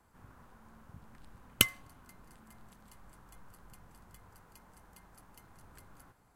Clock Switch OnOff
Switching on and off an old mechanical clock incl. ticking.
Un-processed recording with my Tascam DR-40
ticking, Switch, mechanical, clock